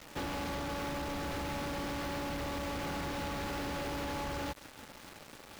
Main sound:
fan